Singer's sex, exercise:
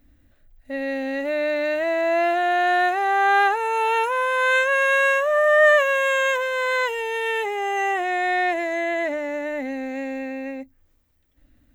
female, scales